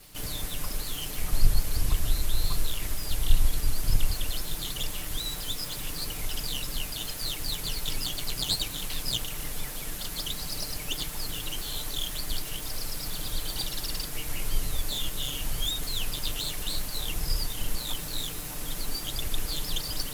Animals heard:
Eurasian Skylark, Hawaii Amakihi